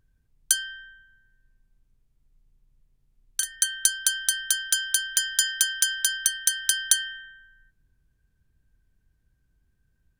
-Coca-Cola brand glass clanks